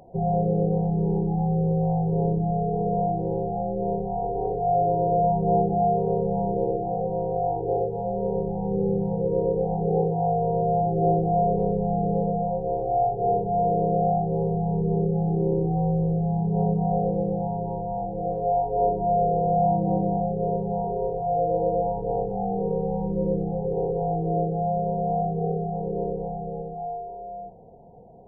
This sample is part of the "SineDrones" sample pack. 2 minutes of pure ambient sine wave. Dense weird horror and dark atmosphere. A bit higher frequencies than 'Sine Drone 01'.
ambient, atmosphere, drone, reaktor, sine-waves